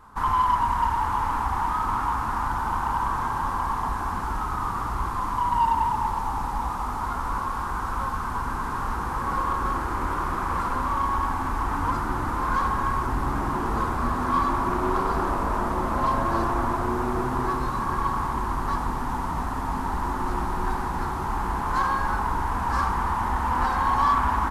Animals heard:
Canada Goose